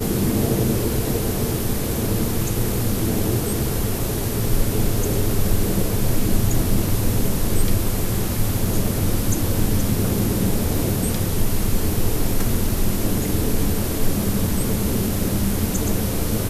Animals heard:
Dark-eyed Junco